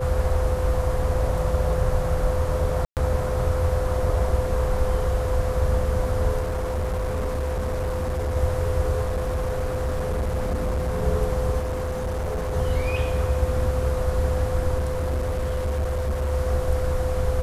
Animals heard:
Great Crested Flycatcher